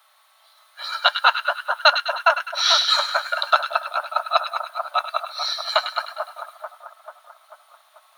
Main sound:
laughter